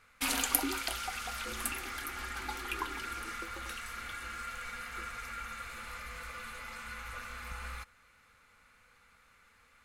toilet flush 01
Water flush in a toilet bowl; then water fills a flushing box.